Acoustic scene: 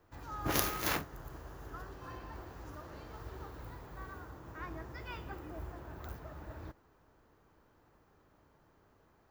residential area